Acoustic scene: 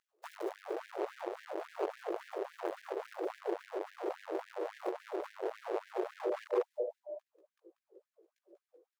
car